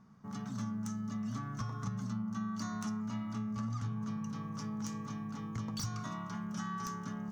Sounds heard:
acoustic guitar, guitar, plucked string instrument, musical instrument, music